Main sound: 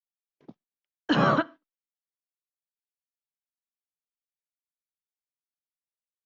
cough